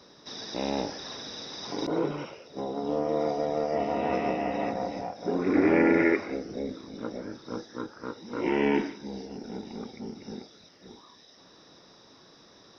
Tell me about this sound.
a group of hippos is grunting in Kafue River in Zambia. recorded in the morning on safari